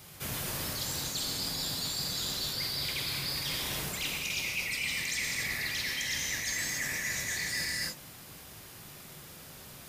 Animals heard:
Brown-crowned Tchagra